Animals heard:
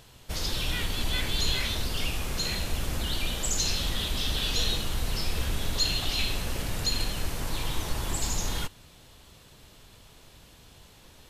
American Robin, Black-capped Chickadee